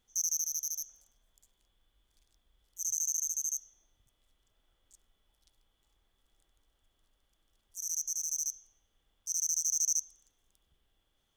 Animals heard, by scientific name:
Svercus palmetorum